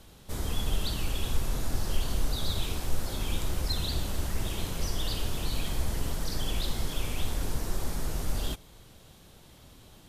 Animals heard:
Red-eyed Vireo